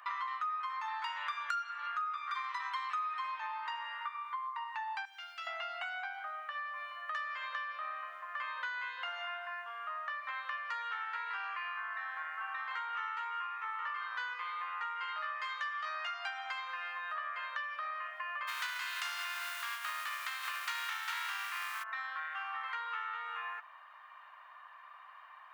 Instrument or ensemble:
solo piano